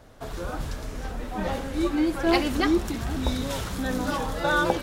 bormes street sounds
General street sounds from Bormes les Mimosas France - voices and footsteps. Minidisc recording.
voice, footsteps